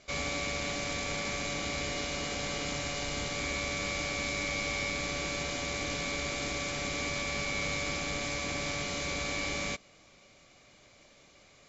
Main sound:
pump